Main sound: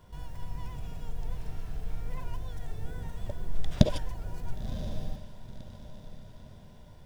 mosquito